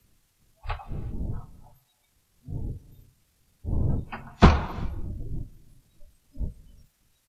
Sonido de una puerta al abrirse y cerrarse es una puerta de madera con un lijero blindaje.El entorno era un pasillo pequeño.Grabado con el movil .